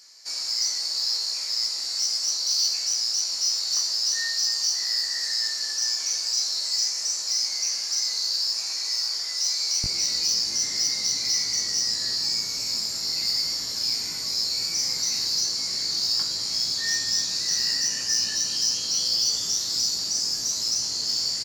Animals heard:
Black-faced Antthrush, Dusky-capped Greenlet, Dusky-throated Antshrike, Hauxwell's Thrush, unidentified bird